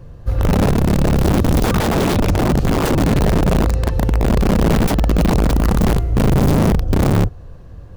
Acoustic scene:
car